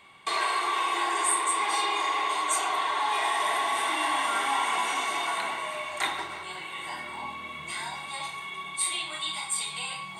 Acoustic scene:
subway